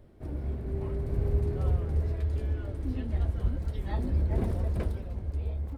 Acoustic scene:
bus